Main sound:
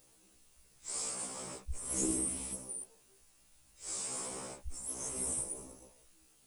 snoring